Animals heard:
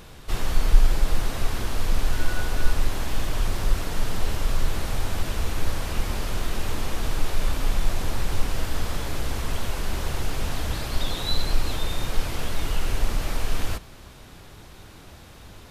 Eastern Wood pewee